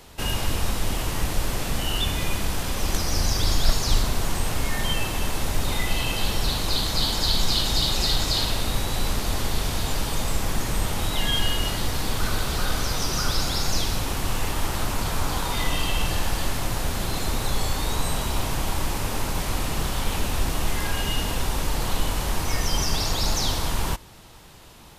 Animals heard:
American Crow, Blackburnian Warbler, Chestnut-sided Warbler, Eastern Wood pewee, Ovenbird, Red-eyed Vireo, Wood Thrush